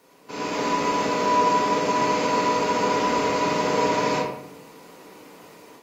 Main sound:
pump